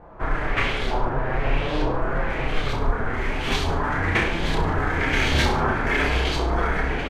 This recording is done with the roalnd R-26 on a trip to barcelona chirstmas 2013.